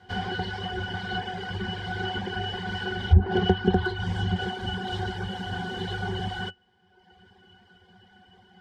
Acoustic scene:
park